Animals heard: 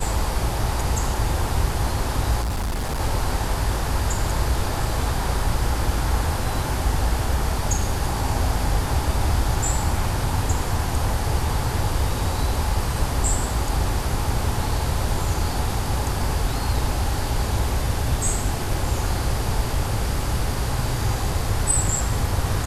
unidentified bird